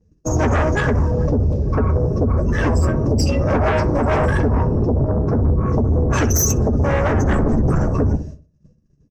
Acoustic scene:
car